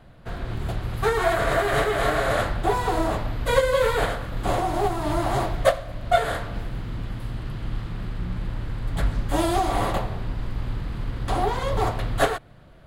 Embankment - Standing on pier: squeezing bridge
ambiance, ambience, ambient, atmosphere, background-sound, city, field-recording, general-noise, london, soundscape